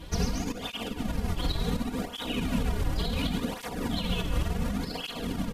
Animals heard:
Black-throated Blue Warbler, Red-eyed Vireo